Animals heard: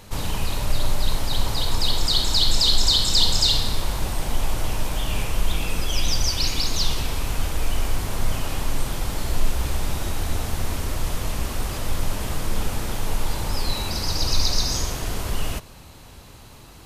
American Robin, Black-throated Blue Warbler, Chestnut-sided Warbler, Eastern Wood pewee, Ovenbird, Scarlet Tanager